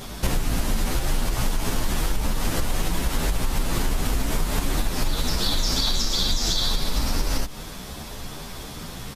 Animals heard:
Black-throated Blue Warbler, Ovenbird